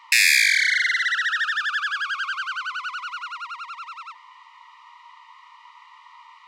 Simple FX sounds created with an oscillator modulated by an envelope and an LFO that can go up to audio rates.
In this sound the LFO starts quite rapid, but still not really audio rate.
Created in Reason in March 2014